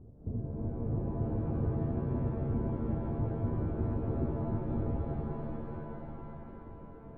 Spooky dungeon machine 1(4lrs)
The sound of a muffled creepy dungeon machine. You can imagine hearing it through a small window in the masonry. Enjoy it. If it does not bother you, share links to your work where this sound was used.
Note: audio quality is always better when downloaded.